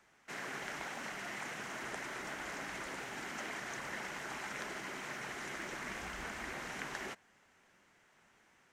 Swollen stream flowing into a calm sea in a rain. Recorded after the nemo storm went pass. Recorded using Marantz PMD660 recorder.